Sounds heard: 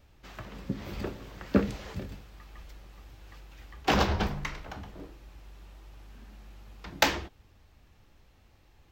keyboard typing, window open close